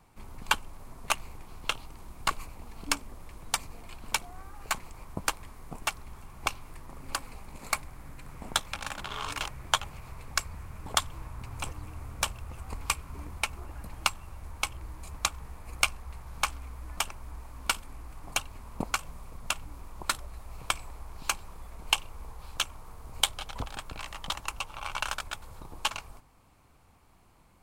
white-cane
Recording of me walking using white cane - a cane for blind and visually impaired which helps to control the environment. I recorded it during the meeting of visually impaired students in Bratislava, Slovakia.